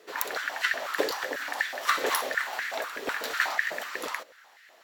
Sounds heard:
footsteps